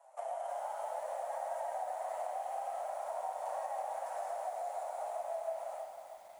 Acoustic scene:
crowded indoor